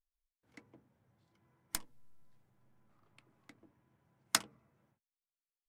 Auto Rickshaw - Clicks, Creaks, and Noises
Bajaj Auto Rickshaw, Recorded on Tascam DR-100mk2, recorded by FVC students as a part of NID Sound Design workshop.
Rick, Autorickshaw, Richshaw, Auto, India, Ric, Tuk